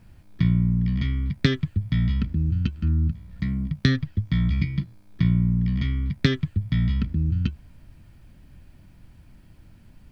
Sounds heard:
bass guitar, guitar, plucked string instrument, musical instrument, music